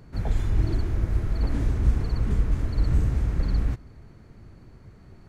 Train at Ford Plant 2
Stereo recordings of a train in the train yard at the Ford Assembly Plant in St. Paul, MN. Recorded with a Sony PCM-D50 with Core Sound binaural mics.
engine, industrial